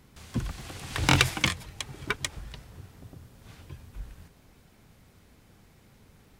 chair sitting 6
By request.
Foley sounds of person sitting in a wooden and canvas folding chair. 6 of 8. You may catch some clothing noises if you boost the levels.
AKG condenser microphone M-Audio Delta AP
chair, creek, foley, sit, soundeffect, wood